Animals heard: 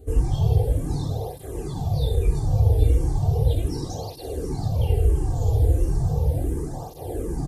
Gray Catbird